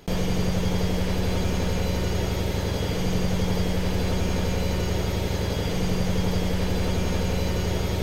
washing machine D (monaural) - Spin 3
Original 3s field recording pitch-shifted to remove pitch variation due to change in spin speed. Then three concatenated with fade-in/fade-out to create longer file. Acoustics Research Centre University of Salford